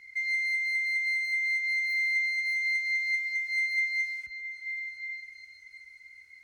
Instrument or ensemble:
harmonica-hohner-special